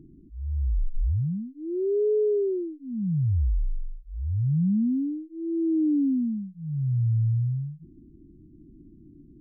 happy computer
This one actually was an accident. It's like what a baby computer would do if it wanted to babble.
The sound gets higher and higher but basically repeats after some time. (at first, it doesn't)
accident, happy, sinodial, joy, babble